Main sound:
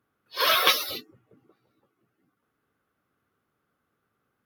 sniff